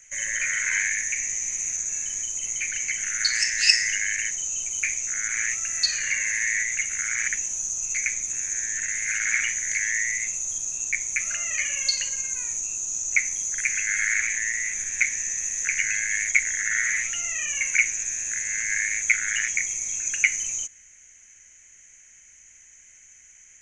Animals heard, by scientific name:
Dendropsophus minutus, Dendropsophus nanus, Physalaemus albonotatus, Pithecopus azureus